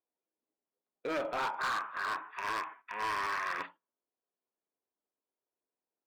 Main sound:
laughter